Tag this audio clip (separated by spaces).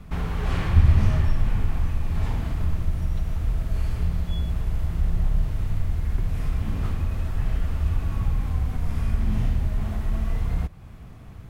rattle squeal